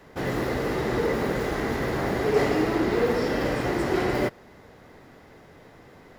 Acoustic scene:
subway station